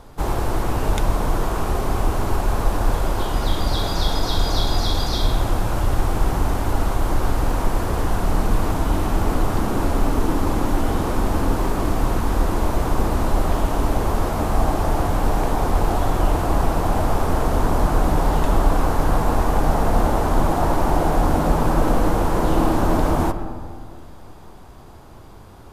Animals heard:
Blue-headed Vireo, Ovenbird